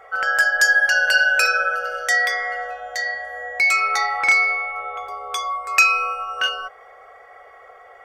Tubes ooTi en vrak
Tubes tubular bells chime
chime, tubular, tubes, bells